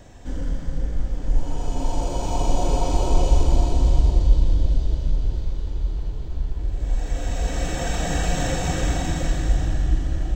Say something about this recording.
Edited from Table Drums.